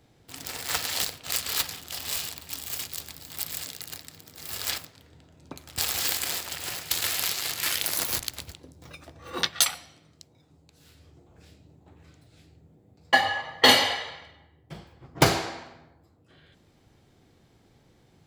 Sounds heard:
cutlery dishes, microwave